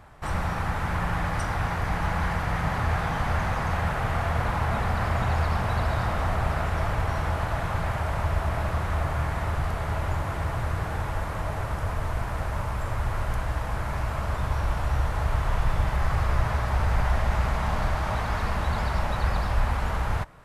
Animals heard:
Common Yellowthroat, Downy Woodpecker